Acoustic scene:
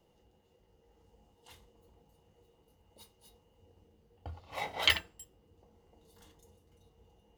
kitchen